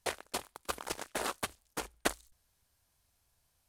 footsteps - ice 07
Walking on a pile of ice cubes while wearing mud boots.